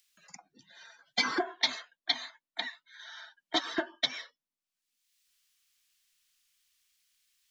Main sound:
cough